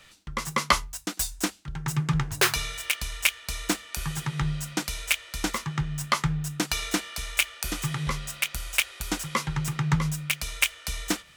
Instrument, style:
drum kit, latin